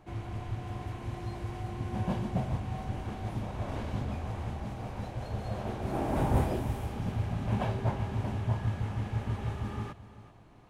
recorded inside a train in Italy with a korg H4n
field, recording, train